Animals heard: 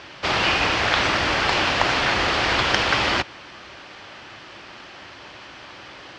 American Robin, Red-eyed Vireo